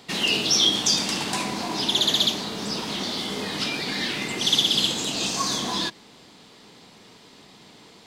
20170618 city.garden.robin
Robin singing at close distance, Blackbird singing and city park ambiance in background. Recorded on Duque da Terceira Park (Angra do Heroismo, Azores, Portugal) using a PCM-M10 recorder with internal mics
birds, birdsong, blackbird, field-recording, forest, nature, park, robin, spring